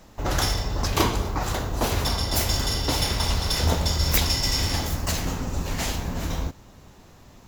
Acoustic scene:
elevator